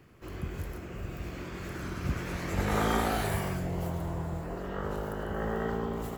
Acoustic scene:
residential area